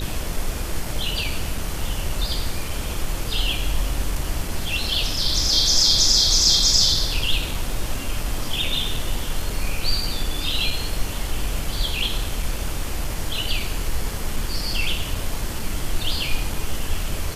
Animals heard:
Eastern Wood pewee, Ovenbird, Red-eyed Vireo